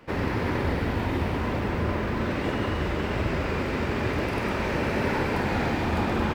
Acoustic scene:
street